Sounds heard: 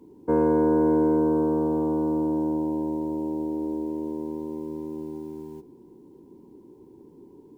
keyboard (musical), musical instrument, music